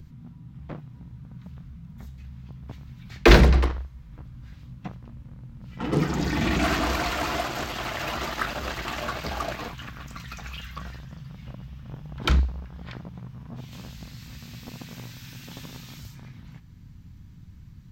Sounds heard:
door open close, footsteps, running water, toilet flushing